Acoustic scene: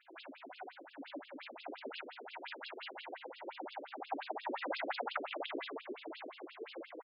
park